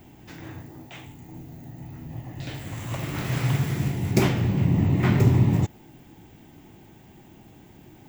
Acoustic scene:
elevator